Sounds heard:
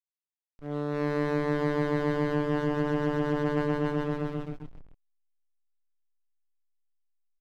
wind instrument and woodwind instrument, musical instrument, music